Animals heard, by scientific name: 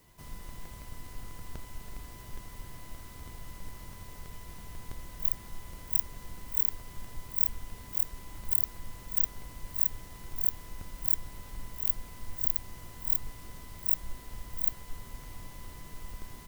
Metrioptera saussuriana